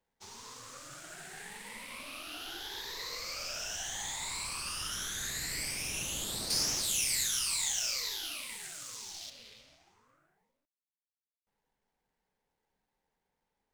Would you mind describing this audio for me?
SL Uplifter 01
White noise uplifter